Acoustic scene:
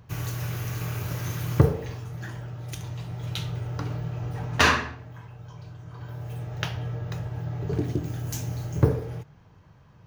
restroom